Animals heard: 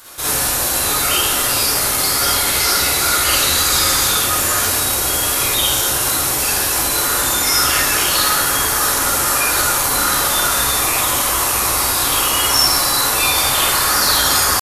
American Crow, Common Yellowthroat, Gray Catbird, Ovenbird